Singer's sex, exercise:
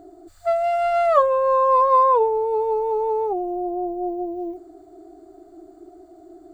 male, arpeggios